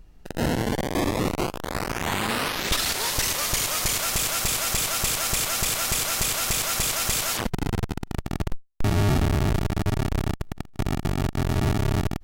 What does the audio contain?
Engine ignition sound from circuit bent toy
bending, circuit, circuitbending